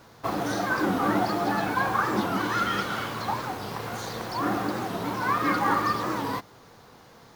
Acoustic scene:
residential area